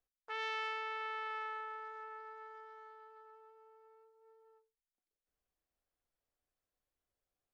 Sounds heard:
trumpet, brass instrument, musical instrument, music